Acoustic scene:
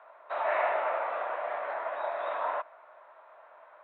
residential area